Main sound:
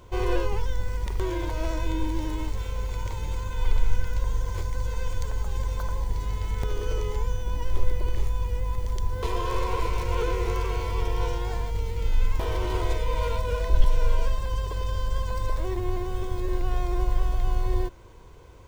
mosquito